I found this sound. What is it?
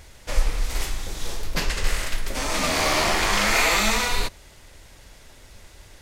8 porta lavabo
Grabación del sonido que hace una puerta al abrir y cerrar del campus Upf-Poblenou. Grabado con Zoom H2 y editado con Audacity.
Recording of the sound of a door in Upf-Poblenou Campus. Recorded with Zoom H2 and edited with Audacity.